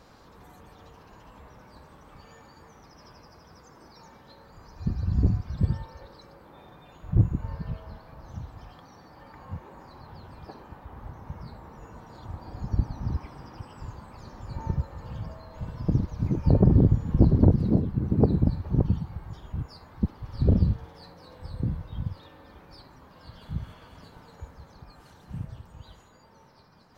Chruch bells on a sunday morning
A lazy Sunday morning listening to the church bells in the distant
churchbells, field-recording, morning